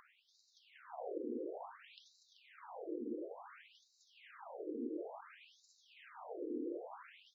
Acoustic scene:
car